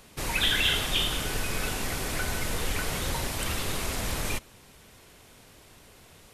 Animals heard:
Yellow-whiskered Greenbul